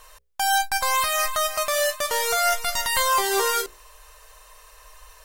Dance Pt. 4
beat, melody, progression, sequnce, synth, techno, trance